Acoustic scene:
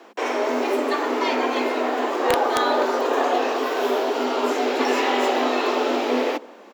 crowded indoor